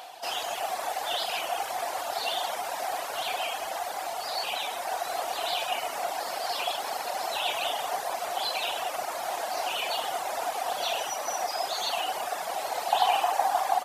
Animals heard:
Black-throated Green Warbler, Pine Warbler, Red-eyed Vireo